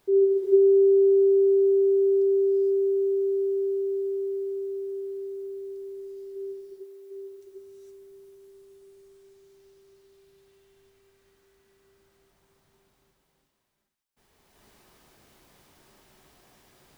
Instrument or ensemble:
vibraphone